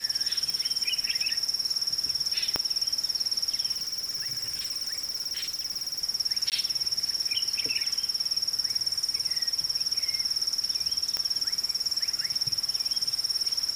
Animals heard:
Common Bulbul